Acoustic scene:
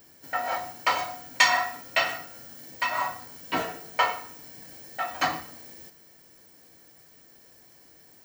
kitchen